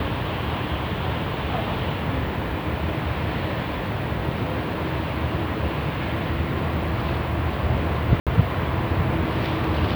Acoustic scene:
residential area